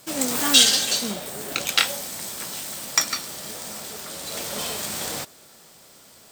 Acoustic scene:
restaurant